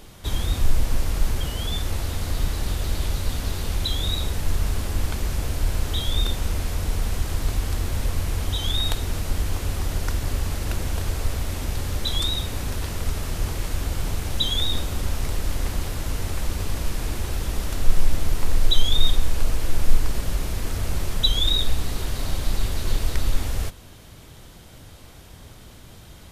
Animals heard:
Ovenbird, Yellow-bellied Flycatcher